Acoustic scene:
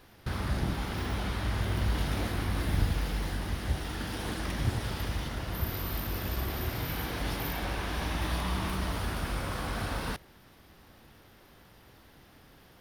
residential area